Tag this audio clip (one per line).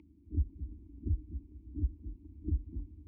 stethoscope
human
panic